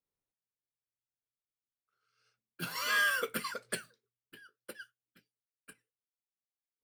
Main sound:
cough